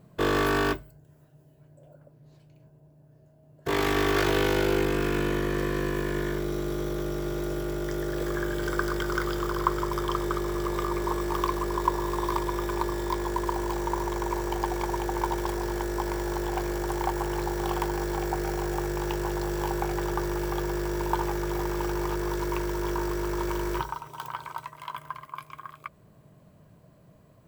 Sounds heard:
coffee machine